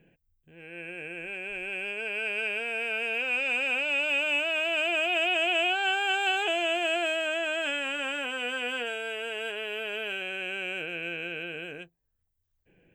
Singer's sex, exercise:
male, scales